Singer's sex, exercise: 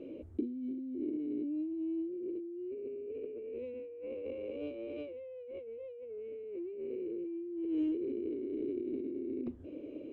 female, scales